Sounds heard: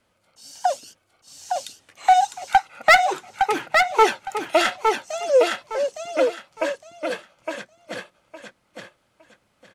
dog, domestic animals and pets, animal